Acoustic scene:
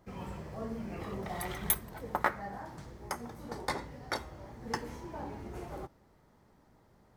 restaurant